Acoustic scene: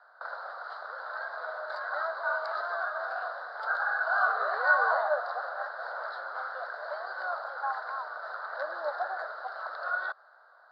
park